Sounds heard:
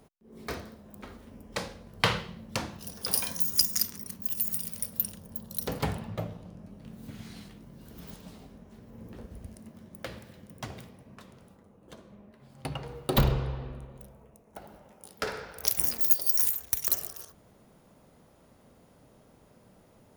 door open close, footsteps, keychain